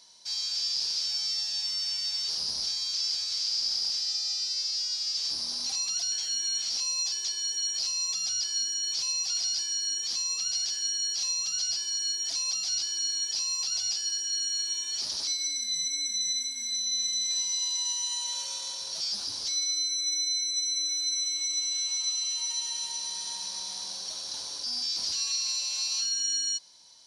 lots of cool ring modulated guitar noise
distortion, guitar, noise, ring-modulation